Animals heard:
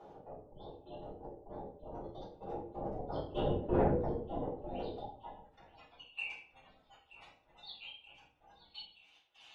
Red-eyed Vireo